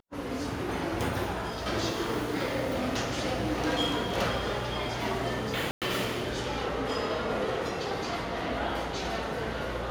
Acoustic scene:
restaurant